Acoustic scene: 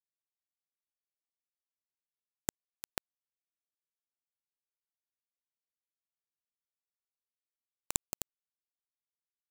kitchen